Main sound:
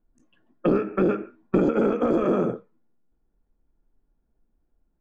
throat clearing